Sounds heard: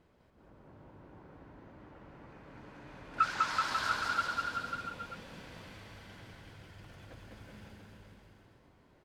car, motor vehicle (road), vehicle